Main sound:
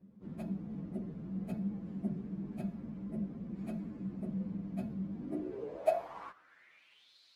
valve